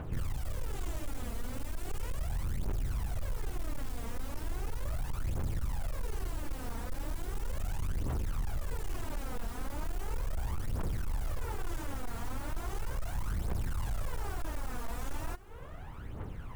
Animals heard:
Ovenbird, Red-eyed Vireo